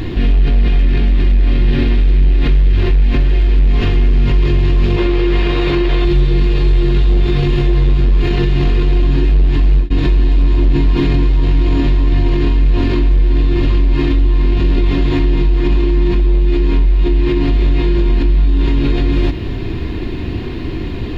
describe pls
Ambient Wave 37
Sound-Design, Drums, Drone, Ambient, Loop, commercial, Piano, Atmosphere, Looping, Ambiance, Cinematic